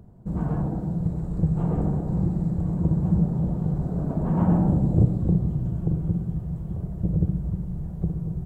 GGB A0211 suspender SE21SW
Contact mic recording of the Golden Gate Bridge in San Francisco, CA, USA at the southeast approach, suspender #21. Recorded October 18, 2009 using a Sony PCM-D50 recorder with Schertler DYN-E-SET wired mic.